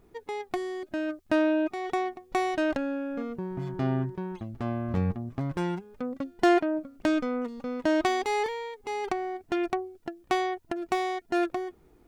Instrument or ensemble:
acoustic guitar